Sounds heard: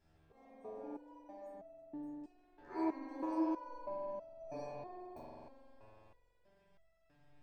dog, domestic animals and pets, animal